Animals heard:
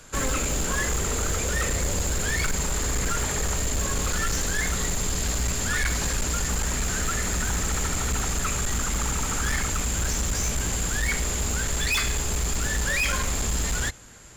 Gray-headed Chachalaca, Hoffmann's Woodpecker